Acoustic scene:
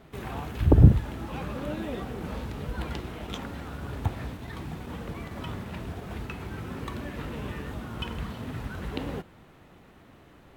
park